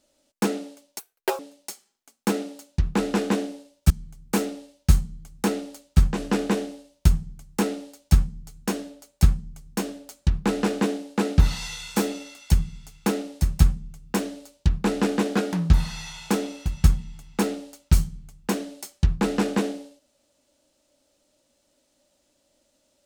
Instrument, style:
drum kit, rock